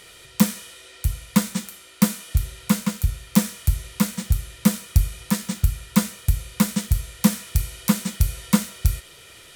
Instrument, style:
drum kit, rock